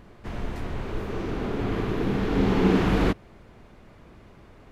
Short sound of a train passing in the station
announcement, crowd, field-recording, France, noise, platform, rail, railway, station, train, train-station